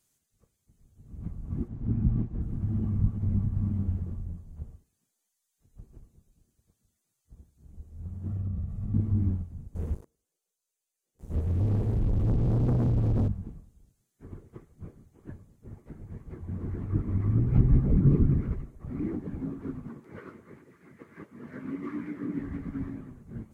Wind Howling1
Wind howling on a windy eastern cost night. Yes, it contains lots of classic whistles and howls!